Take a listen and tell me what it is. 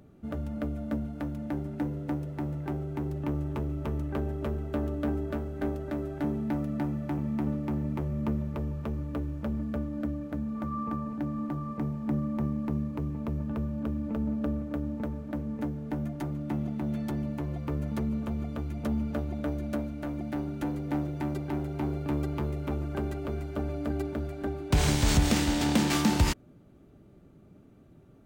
Chiptune Heist Music
Music for a game jam game. First part is stealthy and the second one for being chased
8bit, chip-tune, drums, guitar, heist, intense, lofi, music, stealth, video-game